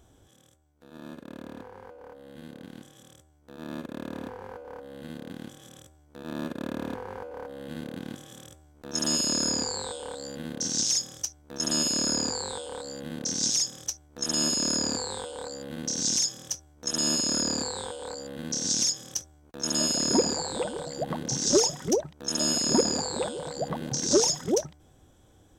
Glitch-like building loop with water and bubble elements.